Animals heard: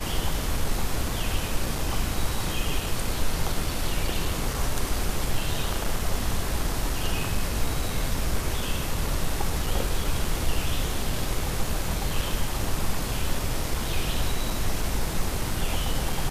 Black-throated Green Warbler, Red-eyed Vireo